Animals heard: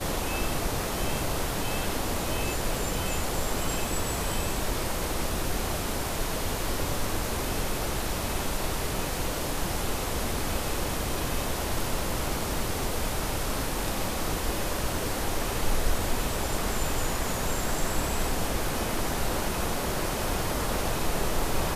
Golden-crowned Kinglet, Red-breasted Nuthatch